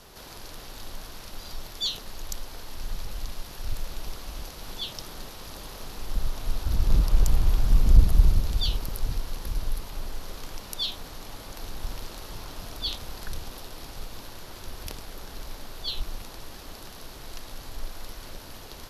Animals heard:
Eurasian Skylark, Hawaii Amakihi